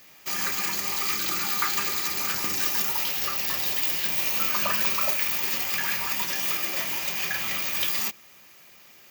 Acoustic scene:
restroom